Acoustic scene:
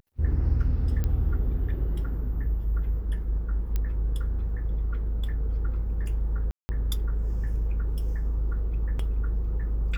car